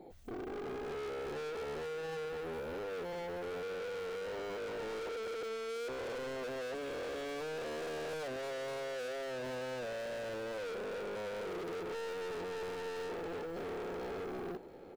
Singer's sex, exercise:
male, scales